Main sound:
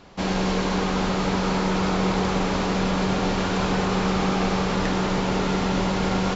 pump